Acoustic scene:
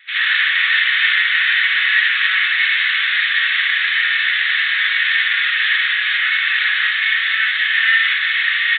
kitchen